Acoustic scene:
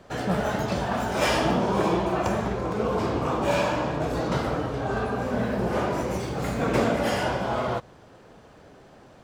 restaurant